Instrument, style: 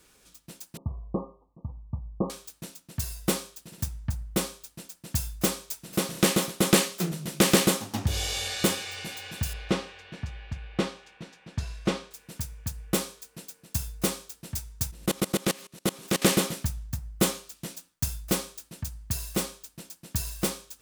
drum kit, funk